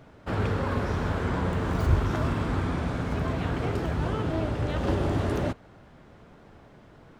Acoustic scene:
street